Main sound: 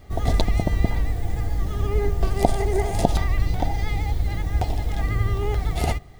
mosquito